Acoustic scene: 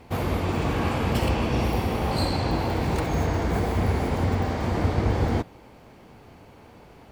subway station